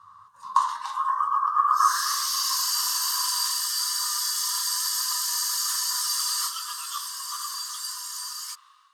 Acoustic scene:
restroom